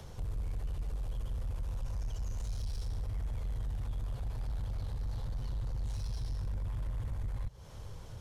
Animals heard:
Gray Catbird, Ovenbird